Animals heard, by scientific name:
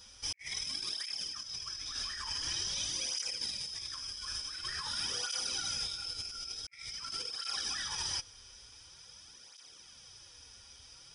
Leptodactylus fuscus, Pithecopus azureus